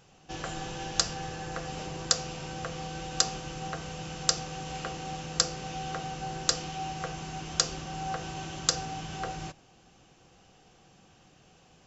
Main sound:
valve